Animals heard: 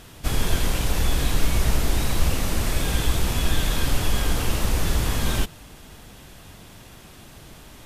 Blue Jay